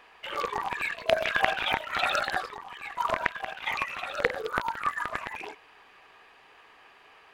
Ghosts auditioning for American Dead Idol.
synth, voice, grains, granular, ghost